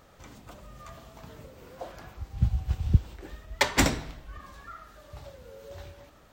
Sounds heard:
door open close, footsteps